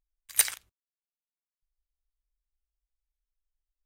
inspect item
The sound of an item being picked up.
item, object, pickup